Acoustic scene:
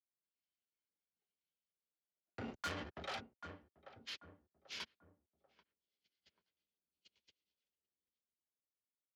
kitchen